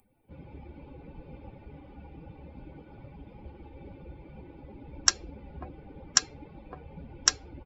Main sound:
valve